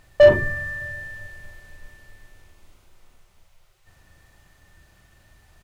realistic piano tone